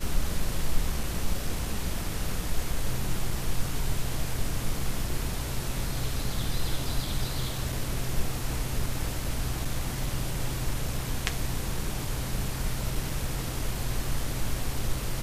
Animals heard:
Ovenbird